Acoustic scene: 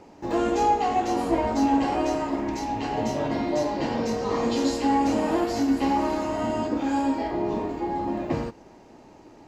cafe